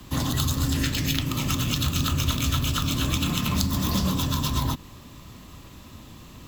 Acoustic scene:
restroom